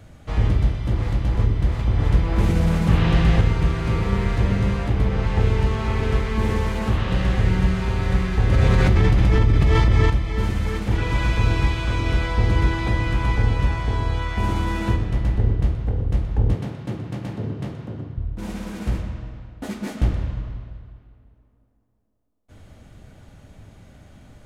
Military tank music
A military song for a game or a film. If you use it please let me now - but you don't have to of course.
movie, orchestral, film, cinematic, strings